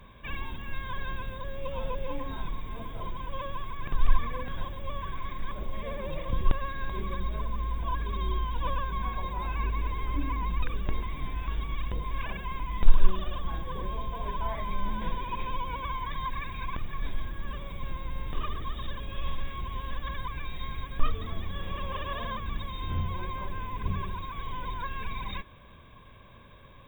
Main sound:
mosquito